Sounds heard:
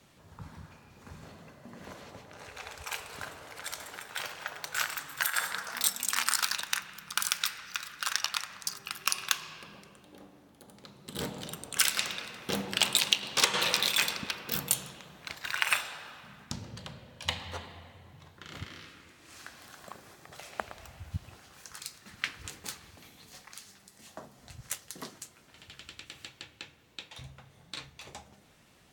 door open close, footsteps, keychain